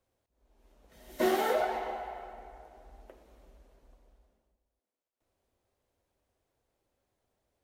Long Midrange Fart
Real farts with some natural reverb. Recorded with a fucked up iPhone 7 in a disgusting screwed up pub. As always I was dead drunk and farted away on the lovely toilets there.
wow, human, voice, male, disgusting, pub, stink, drunk, flatulation, ambient, beer, fun, fart, reverb